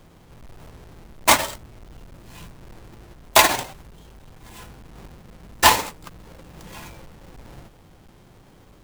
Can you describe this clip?
Dig a hole with a gavel